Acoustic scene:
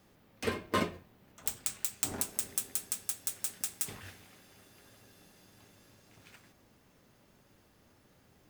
kitchen